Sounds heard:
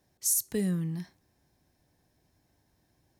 female speech and woman speaking, speech, human voice